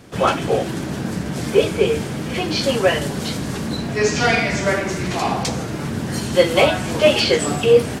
London Underground- train at Finchley Road
A tube train arrives at a station. Opens its doors, 'this station is...next station...' announcements, 'mind the gap', announcements from in the station, another train departing, doors closing. Recorded 19th Feb 2015 with 4th-gen iPod touch. Edited with Audacity.